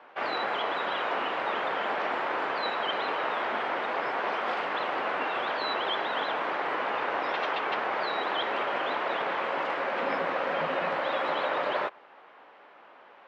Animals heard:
Red-backed Scrub-Robin